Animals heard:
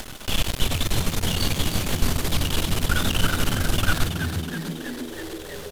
American Crow, Eastern Wood pewee, Red-eyed Vireo